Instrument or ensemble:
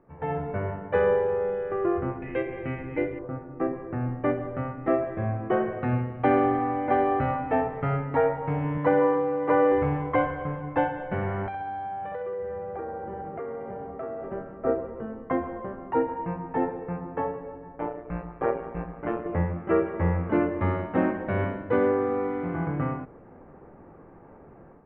solo piano